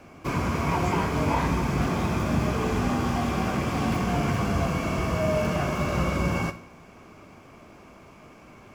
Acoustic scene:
subway